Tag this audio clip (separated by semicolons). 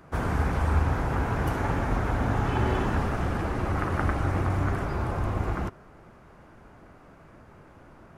Street; City; Country; Traffic; Highway